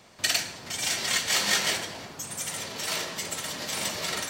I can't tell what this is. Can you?
rubber encased grease hose being retracted with a tug of the hose. The wheel is attached to the ceiling of the mechanics garage.
up, mechanics, hose, crank, ceiling, zipping, attached, steel, wheel, a, grease, being, bay, retracted, onto, pulley, winding